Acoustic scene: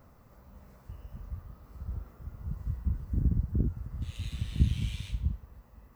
residential area